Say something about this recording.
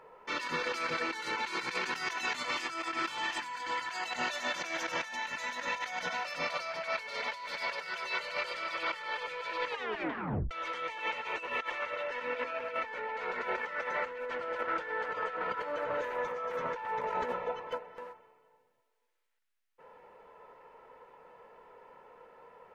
A guitar-like/sitar-like synth "arpeggiated" sequence. In a wide space.
Part 3 : full.
Electric, Plucked, Sitar, Space, Strings, Wide